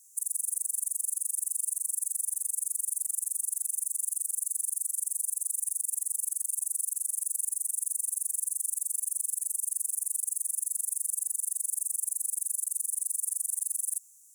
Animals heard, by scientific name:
Tettigonia cantans